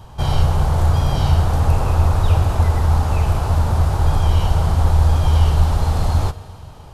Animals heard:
Blue Jay